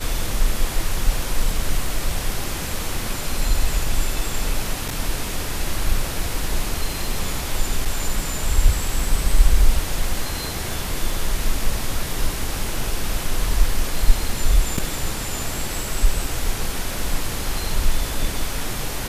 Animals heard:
Golden-crowned Kinglet, Mountain Chickadee